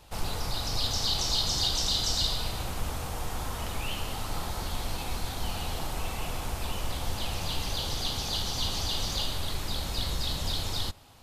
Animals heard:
American Robin, Great Crested Flycatcher, Ovenbird, Red-eyed Vireo